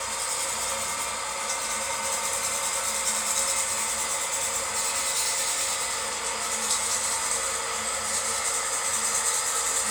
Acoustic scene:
restroom